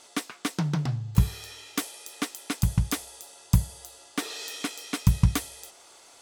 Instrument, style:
drum kit, rock